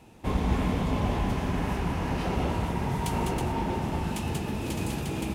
A ride by Nuernberg U-bahn. Ambience, people, voice announcing names of stations and a bell announcing closing of the doors. Recorded by Zoom H4n and normalized.
Travel, Public, Ride, Subway, Ambience, Metro, Transport, Nuernberg